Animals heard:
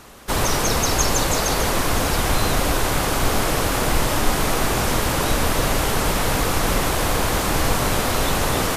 Wilson's Warbler